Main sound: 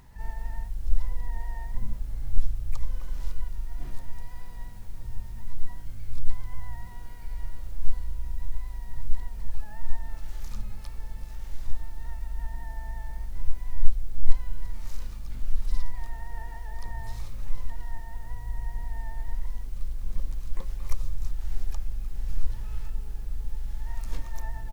mosquito